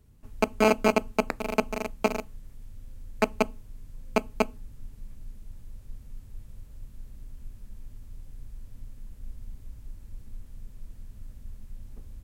Iphone 4 cycling while attached to a dock (some kind of unshielded Sony alarm/personal stereo). Recorded with Edirol R-05. This is and excerpt from about a 6 minute period, starting from turning aeroplane mode off and editing out the end, where nothing happened. Some distortion. Unprocessed. Hotel room ambience.